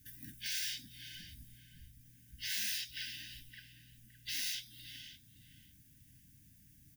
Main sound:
sniff